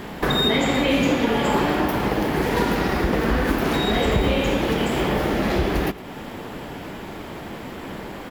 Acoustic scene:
subway station